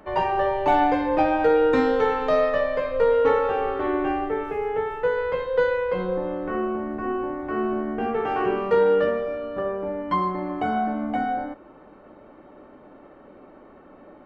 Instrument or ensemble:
solo piano